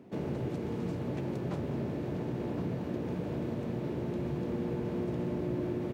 Lentokone, suihkukone, lentoa / Jet aircraft, aeroplane, flight in the cabin, hum of air conditioning and motors, from 3'34" on faint announcements (male, English), interior
Lento, lentoa matkustamossa, ilmastoinnin ja koneen huminaa, 3'34" alkaen vaimeita kuulutuksia (mies, englanti). Sisä.
Paikka/Place: Filippiinit - Hongkong / Philippines - Hong-Kong
Aika/Date: 1985